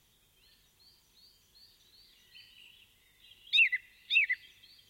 Laulurastaan kirkasta laulua varhain aamulla.
Paikka/Place: Suomi / Finland / Liljendal
Aika/Date: 29.04.1973